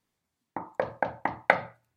S01 knock-the-door
Door knock sound modified, shorter for use.
door, knock, wooden